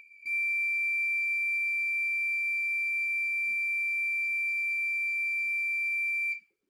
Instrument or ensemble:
renaissance organ